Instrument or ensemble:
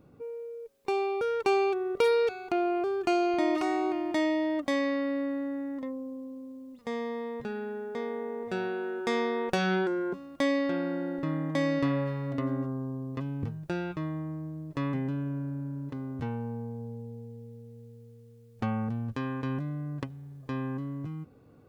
acoustic guitar